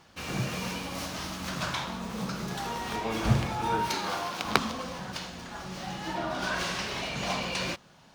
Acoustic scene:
crowded indoor